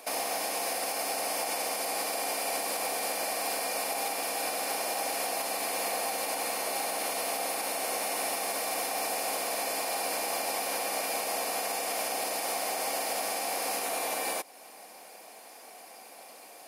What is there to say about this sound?
washing machine (laundry machine) centrifugation
Stereo recording of a Siemens Clothes washer doing it's centrifugation.
Washing, laundry, machine, washer, centrifugation, clothes